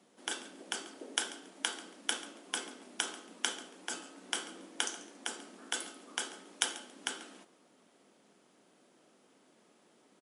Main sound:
drip